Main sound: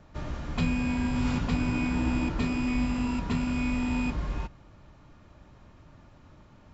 slide rail